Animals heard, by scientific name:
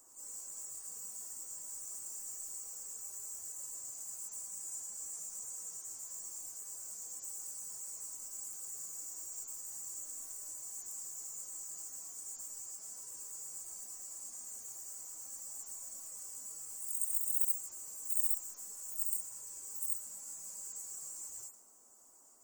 Eupholidoptera schmidti